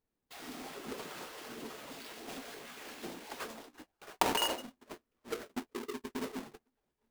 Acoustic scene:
kitchen